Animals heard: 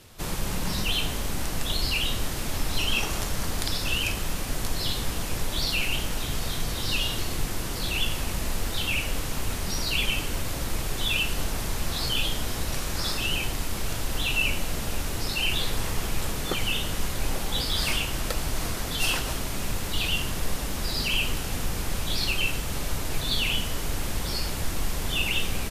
Ovenbird, Red-eyed Vireo